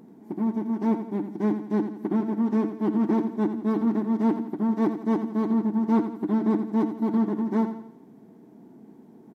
zambomba spanish instrument
instrument, spanish, zambomba